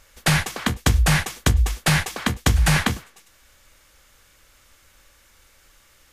Another of my beats. Made in FL studio, using mostly Breakbeat Paradise.